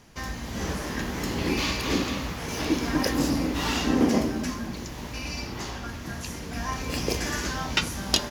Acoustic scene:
restaurant